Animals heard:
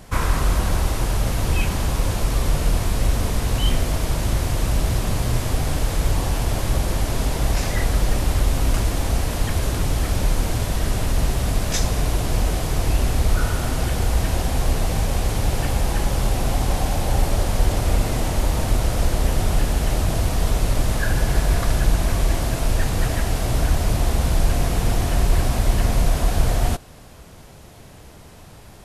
American Robin, Great Blue Heron, unidentified bird